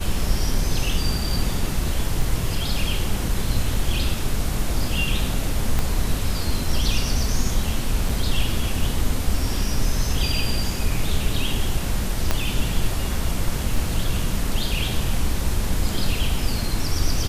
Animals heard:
Black-throated Blue Warbler, Black-throated Green Warbler, Red-eyed Vireo